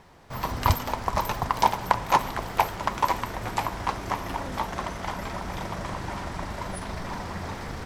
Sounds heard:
livestock and farm animals and working animals, animal